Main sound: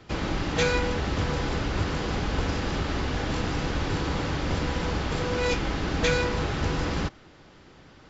slide rail